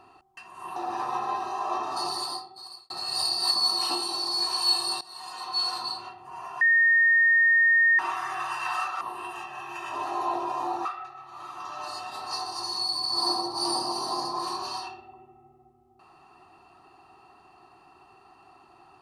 Contact Mic - Metal on Metal 2
A set of keys being scraped against a metal gate recorded with a contact mic